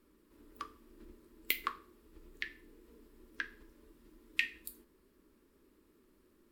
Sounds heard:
drip, liquid